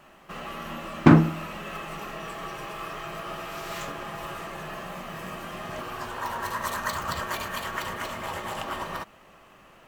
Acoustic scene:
restroom